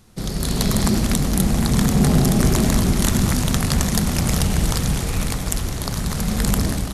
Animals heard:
Common Yellowthroat